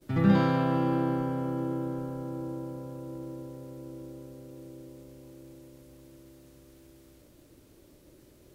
Tape Ac Guitar 7
Lo-fi tape samples at your disposal.